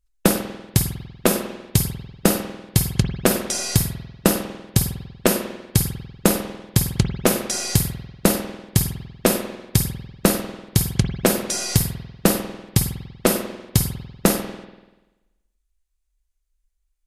A drum pattern in 4/4 time. Decided to make an entire pack up. This is an ordinary 4-4 time drum pattern. I think I will do some more 4-4, 3-4 and 6-8 time patterns to add into here. The others I do will go into a separate drum patterns pack.